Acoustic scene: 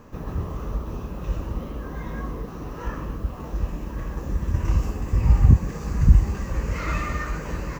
residential area